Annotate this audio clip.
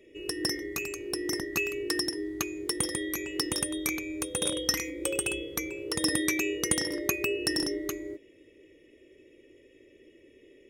baby bell rattle 05
A baby bell/rattle. Recorded using a Zoom H4 on 12 June 2012 in Cluj-Napoca, Romania. High-pass filtered.
baby, bell, child, rattle, toddler, toy